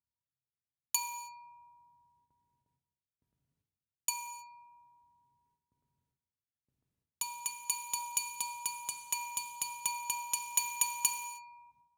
200809-WINE GLASS STRIKES 2
-Wine glass strikes
beverage, clank, clanking, clanks, dish, dishes, drink, drinks, glass, strike, strikes, striking, wine